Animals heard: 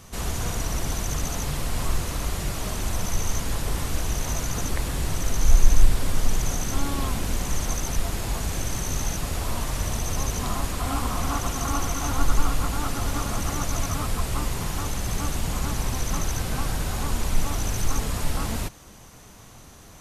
Egyptian Goose